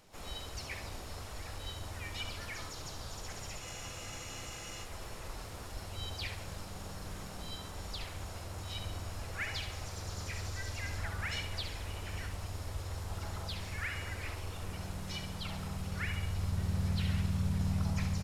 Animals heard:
Black-backed Puffback, Slate-colored Boubou, Variable Sunbird